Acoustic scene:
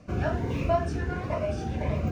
subway